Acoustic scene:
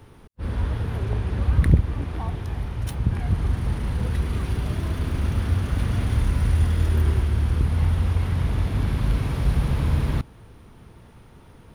street